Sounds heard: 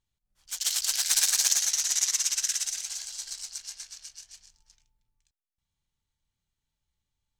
rattle (instrument), percussion, musical instrument, music